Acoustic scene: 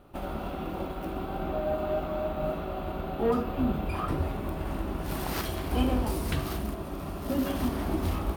elevator